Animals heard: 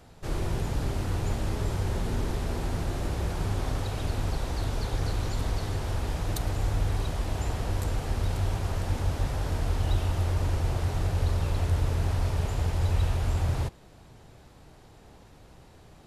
Black-capped Chickadee, Ovenbird, Red-eyed Vireo